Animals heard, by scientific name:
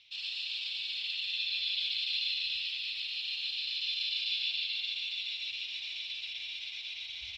Henicopsaltria eydouxii